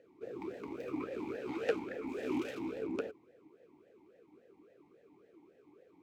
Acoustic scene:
elevator